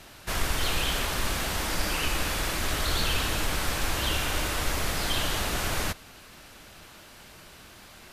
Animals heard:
Red-eyed Vireo